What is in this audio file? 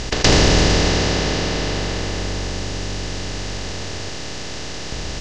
Big circuit breaker 1-2.With reverb of a large club(mltprcssng)
Sound effect of a large circuit breaker. Consists of 6 layers. Added large room space.
I ask you, if possible, to help this wonderful site (not me) stay afloat and develop further.